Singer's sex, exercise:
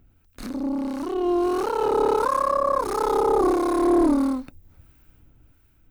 female, arpeggios